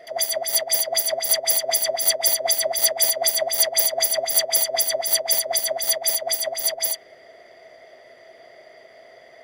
I took a square sound, of 15 seconds. Then I added a Wahwah and the effect to melt at opening and to melt in closure.
sound, square